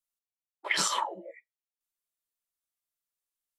A human noise with some added effects. Recorded using a laptop mic.